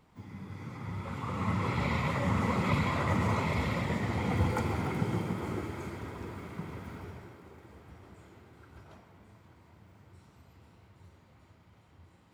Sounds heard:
vehicle